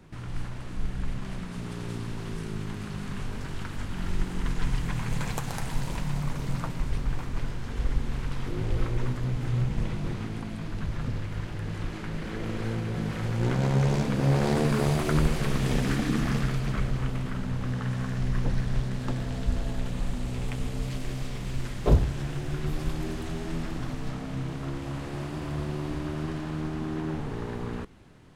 Parkeringen Willys
A recording outside the local food store at the parking lot. Recorded in stereo